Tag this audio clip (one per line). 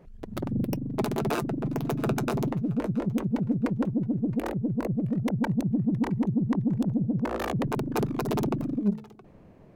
benjolin
electronic
synth
circuit
noise
sound
analog
hardware